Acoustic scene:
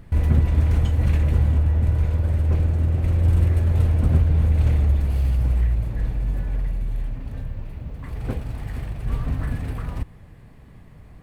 bus